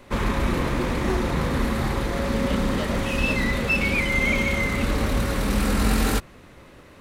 Traffic nearby
Traffic and city noises recorded with Zoom h4 in front of the road and without moving.
Cars, City, Film, Highway, Public, Road, Street, Traffic